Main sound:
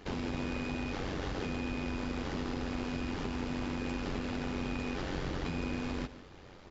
slide rail